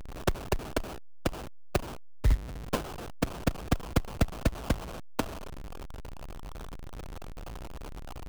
Loop Addon 4 122 bpm
122, loop, 4, bpm, addon